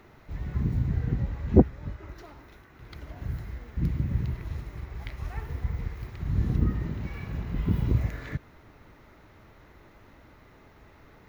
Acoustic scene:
residential area